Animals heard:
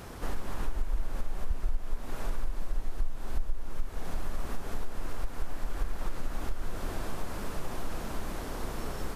Black-throated Green Warbler